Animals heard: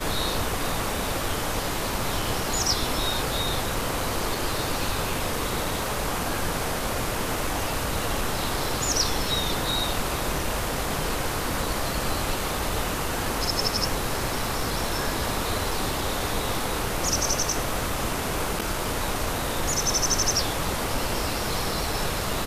Mountain Chickadee, Mountain Quail